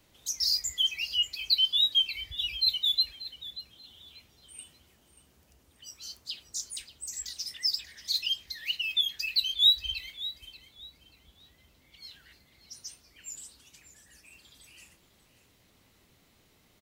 Ornitologia Montserrat 01
Bird songs on the Montserrat hillside in the Cove Salnitre on the 12th of July July 2020 recorded with the mobile recorder
field-recording, nature, birds, birdsong, morning, bird, singing, whistles, spring, forest